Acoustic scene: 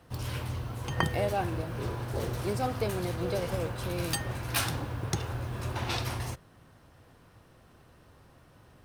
restaurant